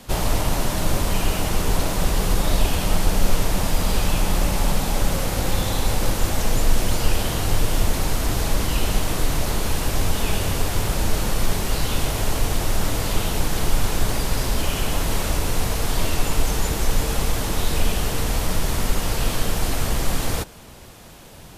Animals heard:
Blackburnian Warbler, Red-eyed Vireo